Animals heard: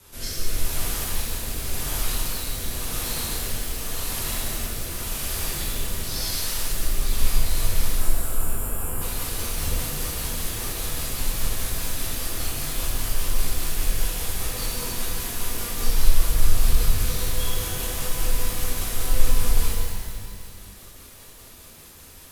Eurasian Skylark, Hawaii Amakihi